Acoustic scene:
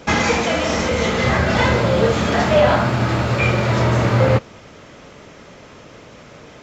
elevator